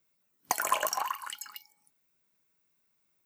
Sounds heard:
fill (with liquid), trickle and dribble, glass, liquid, pour